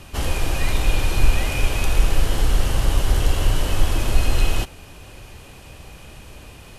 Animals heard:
Tufted Titmouse